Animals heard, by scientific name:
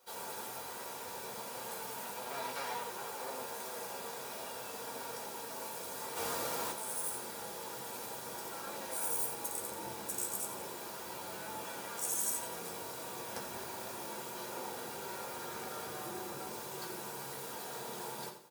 Omocestus raymondi